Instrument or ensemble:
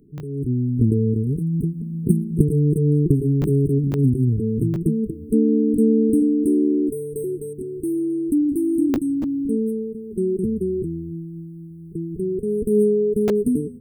acoustic guitar